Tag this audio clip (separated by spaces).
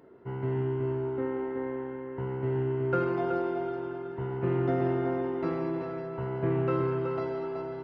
arpeggio loop synth arp piano delay